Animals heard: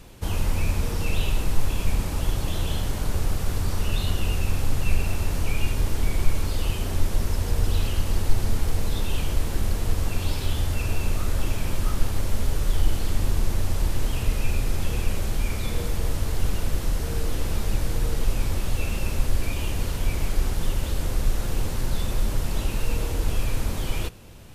American Crow, American Robin, Nashville Warbler, Red-eyed Vireo